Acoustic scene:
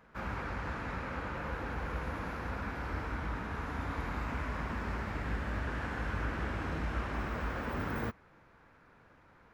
street